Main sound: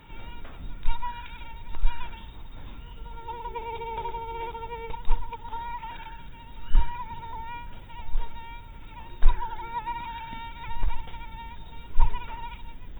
mosquito